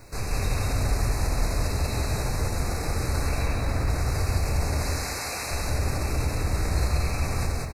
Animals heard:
Red-eyed Vireo